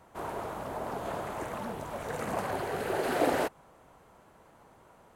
beach long01
Recording taken in November 2011, at a beach in Ilha Grande, Rio de Janeiro, Brazil. Recorded with a Zoom H4n portable recorder, edited in Audacity to cut out undesired pops and clicks.
Mainly at the beginning, people can be heard talking and laughing in the background. Later, I walked away to record only the sea without people chattering. Throughout the recording, there are some splashes that maybe can pass off as someone swimming...